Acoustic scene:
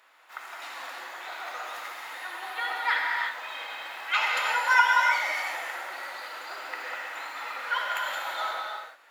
park